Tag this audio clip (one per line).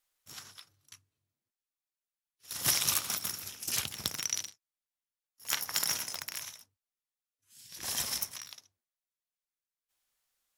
abstract
design
foam
plastic
polyfoam
sfx
sound
styrofoam